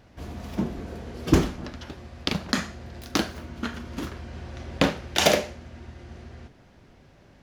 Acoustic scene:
kitchen